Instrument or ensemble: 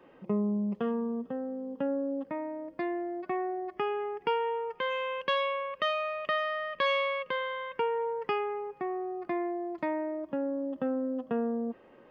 electric guitar